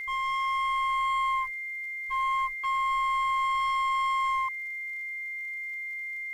61 Tren Flauta
Cuando un tren pita la su flauta
de, flauta, tren